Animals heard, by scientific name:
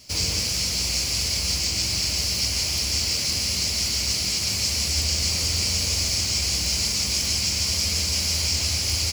Cicada orni